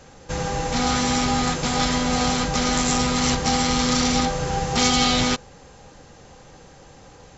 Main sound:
slide rail